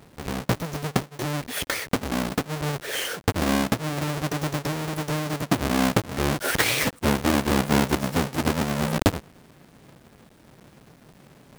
A bass beat of me Beatboxing
bass, dark, low, drum, hard, vocal, Beatbox, beat, Kick